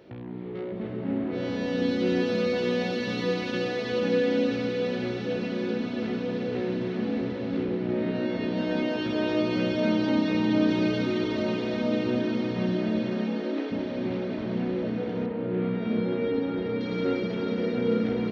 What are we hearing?
Ambient Guitar Sounds
Ambient Guitar soundtrack
sounds, movie, hippie, realaxing, guitar, echo, realax, reverb, ambient, flying